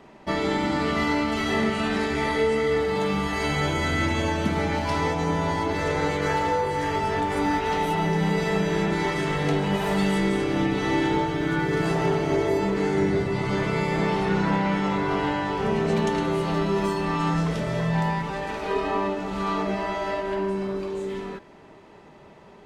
symphony tune up.. Sennheiser Shotgun Mic.
orchestra, tune, symphony, up